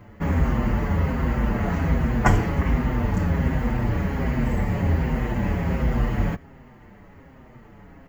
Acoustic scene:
street